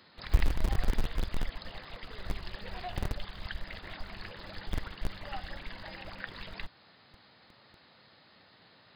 Soroll de l'aigua Isra y Xavi
Soroll de l'aigua en moviment d'un llac petit
field-recording, fondo